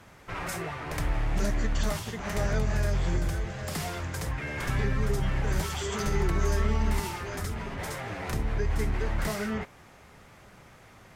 A short clip from one of my Original Compositions.
Equipment used: Audacity, Yamaha Synthesizer, Zoom R8 Portable Studio, Hydrogen and my gronked up brain.
Rap, Original, Dubstep, Traxis, Country, Clips, Music, Beats, House, Blues, Keyboards, Jam, Audio, Electro, Classical, Rock, Synth, Dub, EDM, Guitar, Techno